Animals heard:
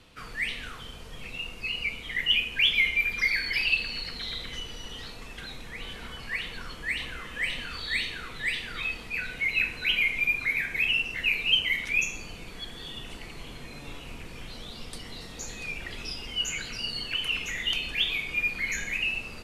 Apapane, Hawaii Amakihi, Northern Cardinal, Red-billed Leiothrix